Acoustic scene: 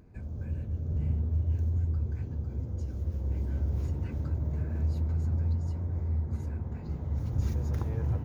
car